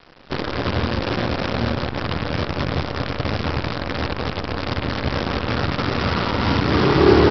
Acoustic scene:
residential area